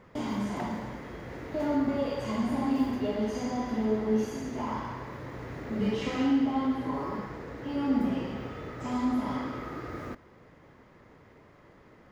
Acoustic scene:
subway station